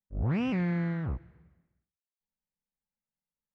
Moon Fauna - 60
Some synthetic animal vocalizations for you. Hop on your pitch bend wheel and make them even stranger. Distort them and freak out your neighbors.
alien, animal, creature, fauna, sci-fi, sfx, sound-effect, synthetic, vocalization